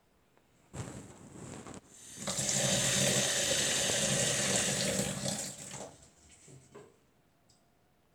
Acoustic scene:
kitchen